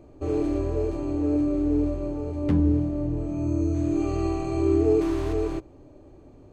electronic music loop 002
electronic music loop
ableton and massive sounds